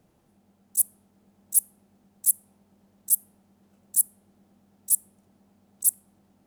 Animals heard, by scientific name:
Eupholidoptera megastyla